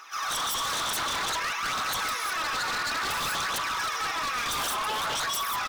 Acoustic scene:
restaurant